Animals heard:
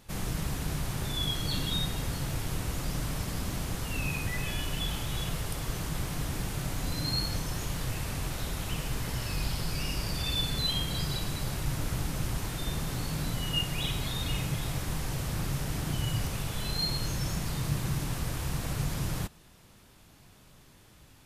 Hermit Thrush, Orange-crowned Warbler